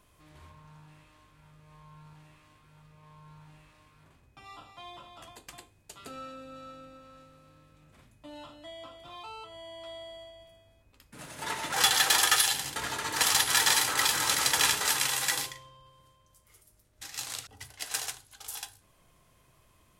Peliautomaatti, "Potti" / Old arcade game, "Kitty", mechanical playing sounds, some elctronic signals, big win, coins tinkle
Pelaamista, automaatin mekaanisia peliääniä ja sähköisiä signaaleja, lopussa iso voitto, rahan kilinää, kolikot kerätään.
Paikka/Place: Suomi / Finland / Kitee, Kesälahti
Aika/Date: 21.08.1993
Kolikot, Coin, Peli, Device, Laitteet, Suomi, Money, Arcade-game, Yle, Automaatti, Finland, Gambling, Gamble, Slot-Machine, Finnish-Broadcasting-Company, Laite, Soundfx, Raha, Uhkapeli, Game, Machine, Pelaaminen